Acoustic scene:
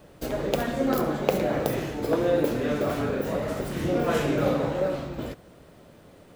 crowded indoor